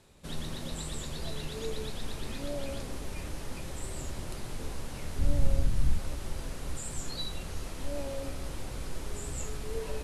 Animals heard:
Andean Solitaire, unidentified bird